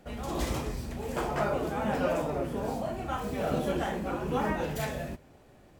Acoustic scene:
crowded indoor